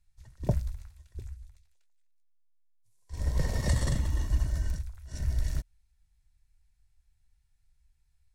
Moving the grave stone.With stone sand(5lrs,mltprcssng)
The sound of a gravestone slab being dragged. Various movement variations. Subsound with chipped small stones and sand. Enjoy it. If it does not bother you, share links to your work where this sound was used.